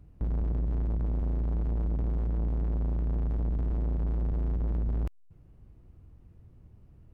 Behringer neutron static
My behringer neutron with no midi input, rather strange